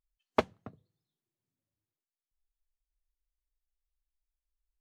ARROW TARGET IMPACT SINGLE ARCHERY 05
Direct exterior mic recording of an arrow being fired from 40lbs English Longbow onto a fabric target
Recorded on rode shotgun mic into Zoom H4N.
De noised/de bird atmos in RX6 then logic processing.
arrow, bow, bullseye, foley, warfare